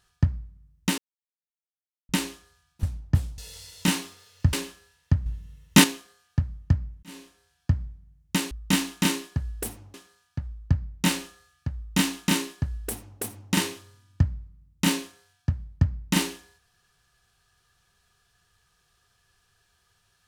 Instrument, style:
drum kit, rock